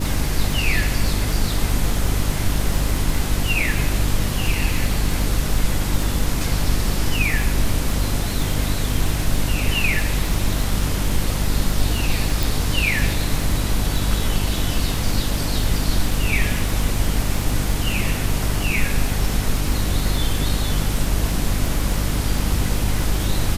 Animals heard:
Ovenbird, Veery